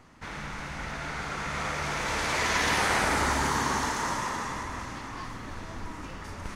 Car passing by